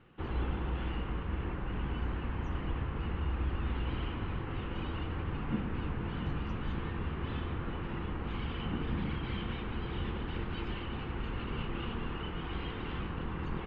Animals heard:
Crimson-fronted Parakeet, Rufous-capped Warbler